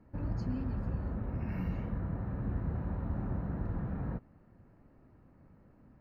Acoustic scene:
car